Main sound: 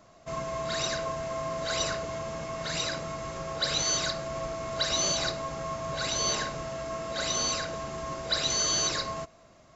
slide rail